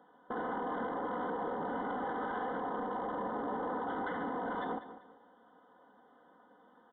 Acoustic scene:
residential area